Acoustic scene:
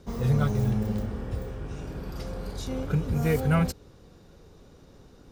car